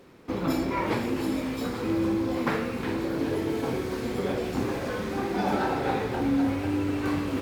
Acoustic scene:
crowded indoor